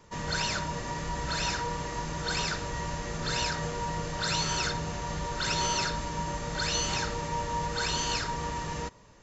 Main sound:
slide rail